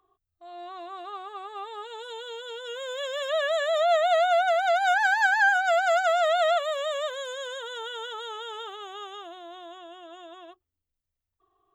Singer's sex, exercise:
female, scales